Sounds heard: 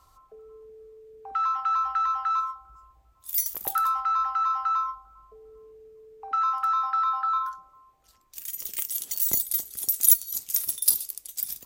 keychain, phone ringing